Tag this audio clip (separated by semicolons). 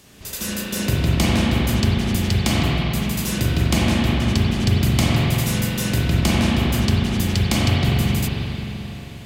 drum-loop; drums; groovy